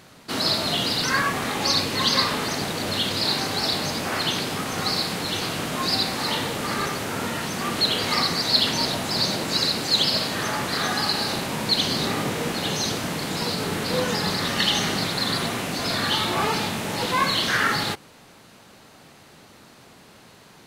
High Noon in Suburbia
..the family, the neighbors, their kids and the Easter Bunny.
ambience, Neubaugebiet, Baden-Wuerttemberg, neighborhood, Suburbia, Ostern, banlieue, Eningen, kids, High-Noon, ambiance, gardens, families, suburban, Easter, urban, suburbs, atmosphere, springtime, backyards, Stuttgart, bourgeoise-hood, field-recording, residential